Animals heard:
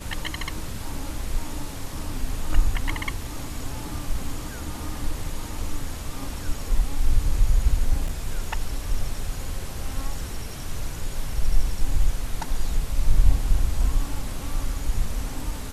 Blacksmith Lapwing